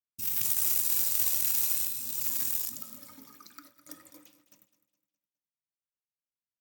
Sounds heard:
running water